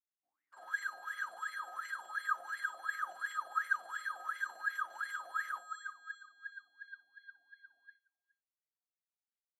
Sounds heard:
telephone, alarm